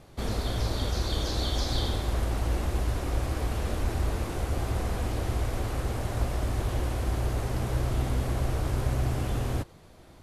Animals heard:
Ovenbird